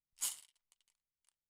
marbles - 15cm ceramic bowl - shaking bowl full - ~13mm marbles 02
Shaking a 15cm diameter ceramic bowl full of approximately 13mm diameter glass marbles.